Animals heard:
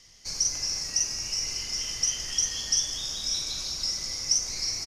Black-faced Antthrush, Dusky-throated Antshrike, Hauxwell's Thrush, Wing-barred Piprites